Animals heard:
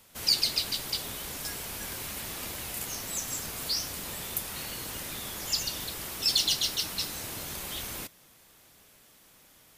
Baglafecht Weaver, Speckled Mousebird